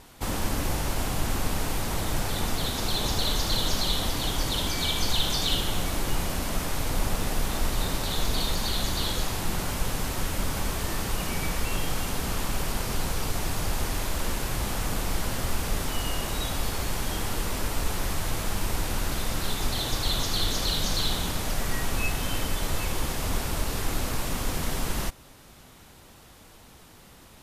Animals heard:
Hermit Thrush, Ovenbird